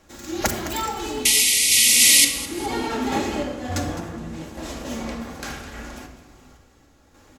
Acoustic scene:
crowded indoor